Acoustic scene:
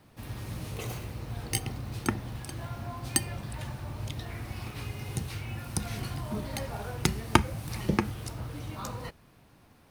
restaurant